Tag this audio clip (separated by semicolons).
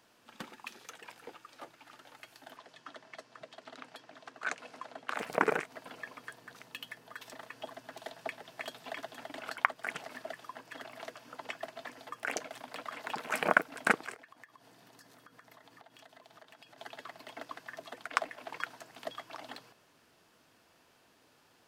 morning-routine; kitchen; gurgling; Coffee